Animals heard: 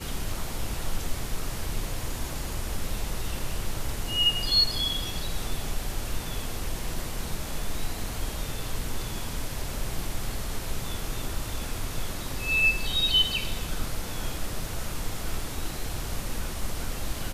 American Crow, Blue Jay, Eastern Wood pewee, Hermit Thrush, Ovenbird